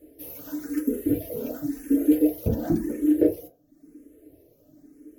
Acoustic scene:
kitchen